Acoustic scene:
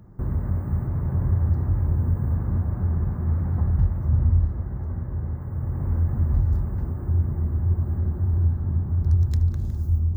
car